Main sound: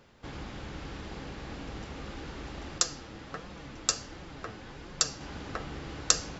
valve